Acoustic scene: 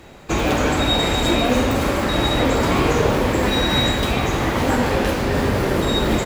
subway station